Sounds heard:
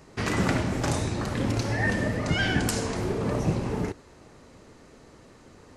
applause, human group actions